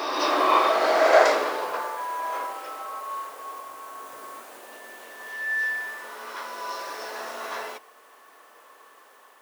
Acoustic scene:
elevator